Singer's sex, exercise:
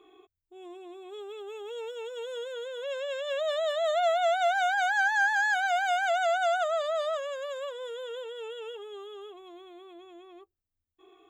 female, scales